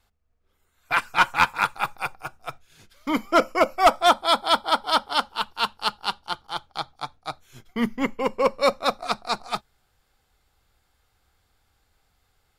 Maniacal Laugh 2
Varying Maniacal Laughter